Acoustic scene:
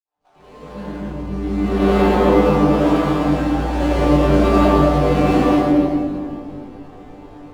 crowded indoor